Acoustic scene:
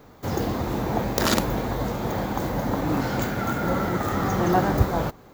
park